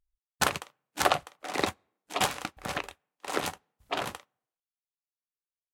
GASP Footsteps Crunchy
Sound FX for an actor moving on outdoor terrain.
Environment, Footsteps, FX, NPC